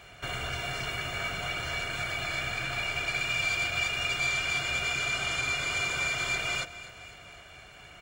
baby birth showerkillextended
Demonic forces from another dimension try to break through to our world through the shower in the hospital room... or it's a crappy plumbing job.
field-recording, hospital, maternity